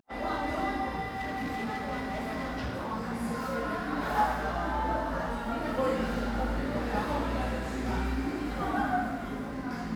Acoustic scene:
crowded indoor